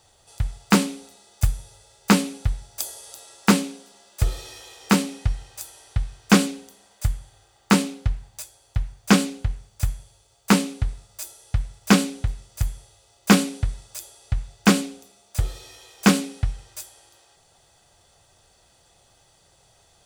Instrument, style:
drum kit, rock